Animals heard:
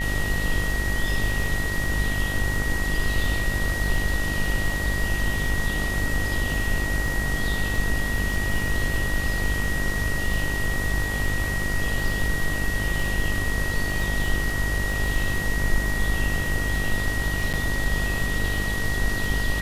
Ovenbird, Red-eyed Vireo